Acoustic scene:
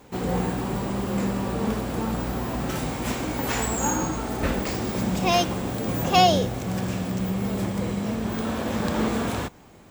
cafe